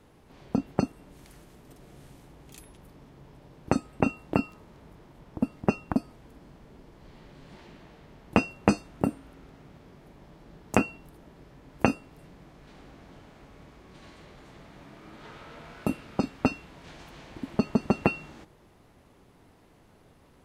In Matsudo, Japan. A small manhole cover / lid, appeared to be wonky and wiggling when stepped on, causing a short, heavy metallic sound. Around midnight.
Recorded with Zoom H2n in MS-Stereo.